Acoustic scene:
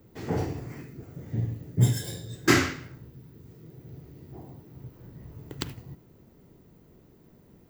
elevator